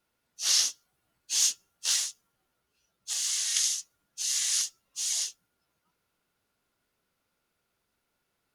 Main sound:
sniff